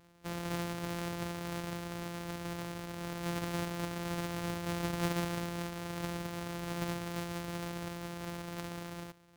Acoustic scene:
subway station